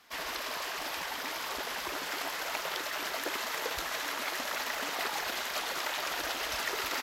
Streaming river waters and small waterfall
Recorded a small waterfall and streaming water of forest river: different perspectives and distances. XY stereo recorder used.